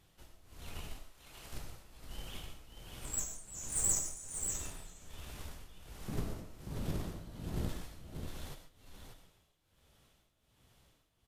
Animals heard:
Blackburnian Warbler, Red-eyed Vireo